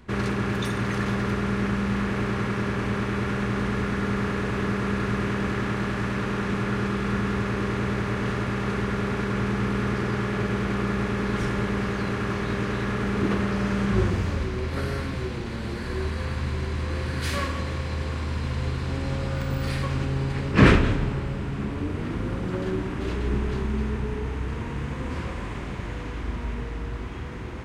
VEHMisc glass recycling truck 2022-07-04 TK SASSMKH8020
A glass recycling truck arrives, dumps a lot of glass into the truck, and then pulls away.
Microphones: Sennheiser MKH 8020 in SASS
Recorder: Zaxcom Maaxx